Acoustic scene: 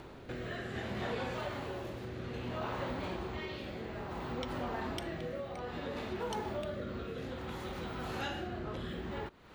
restaurant